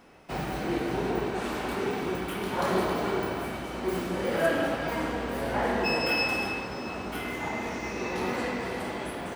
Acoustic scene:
subway station